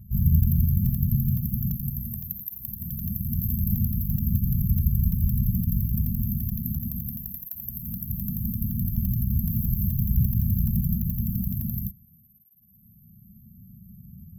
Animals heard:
Red-eyed Vireo